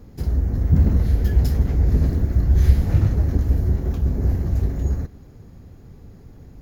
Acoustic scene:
bus